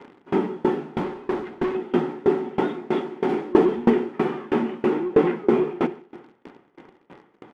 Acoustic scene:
park